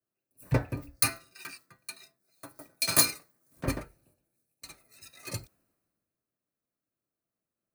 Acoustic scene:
kitchen